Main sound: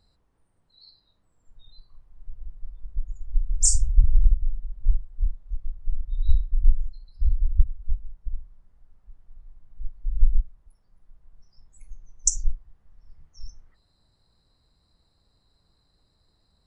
bird chirp